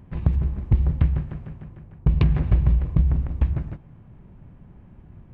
5thBD L∞p-100BPM-MrJkicKZ
Fith Bass Drum L∞p 100BPM - ESCAPE
You incorporate this sample into your project ... Awesome!
If you use the loop you can change it too, or not, but mostly I'm curious and would like to hear how you used this loop.
So send me the link and I'll share it again!
Artistically. #MrJimX 🃏
- Like Being whipping up a crispy sound sample pack, coated with the delicious hot sauce and emotional rhythmic Paris inspiration!
Let me serve you this appetizer!
Here you have a taste of it!
MrJkicKZ, Loop, groove, MrJworks, Escape, 4-4, MrJimX, 100bpm, Bass-Drum, works-in-most-major-daws, Drums